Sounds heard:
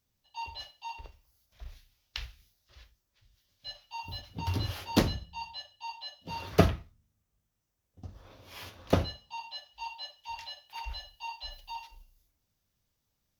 bell ringing, footsteps, wardrobe drawer open close